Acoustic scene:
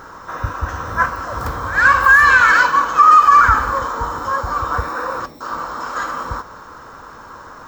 park